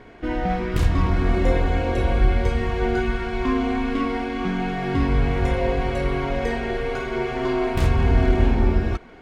Audio for trailers, short video, creepy
Music-Production, sound-design, effects